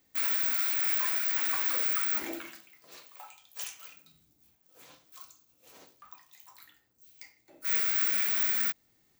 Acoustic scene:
restroom